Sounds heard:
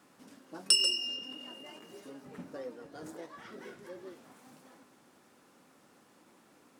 door, bell, domestic sounds and home sounds